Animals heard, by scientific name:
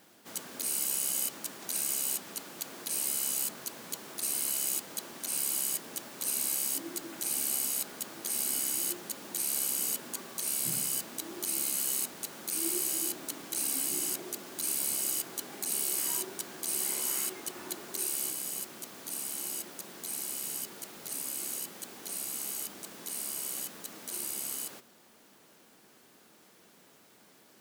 Conocephalus brevipennis